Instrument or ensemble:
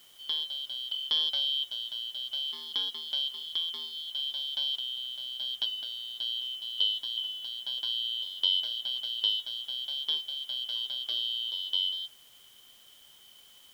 acoustic guitar